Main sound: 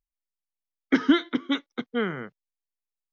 throat clearing